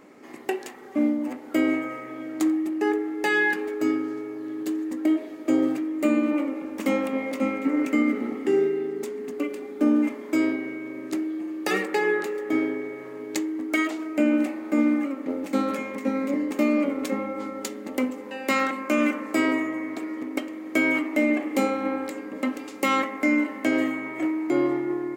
Two String Sing
Uneek guitar experiments created by Andrew Thackray
strings, instrumental